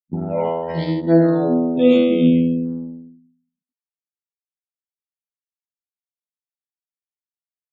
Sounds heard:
speech synthesizer, speech, human voice